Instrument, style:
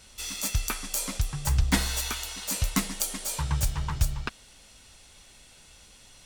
drum kit, jazz